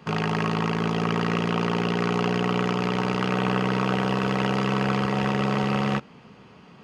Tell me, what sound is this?
Thailand tuk tuk motorcycle taxi on board engine driving various stop start from exhaust left side on mic right side off mic
tuk, field-recording, motorcycle, taxi, exhaust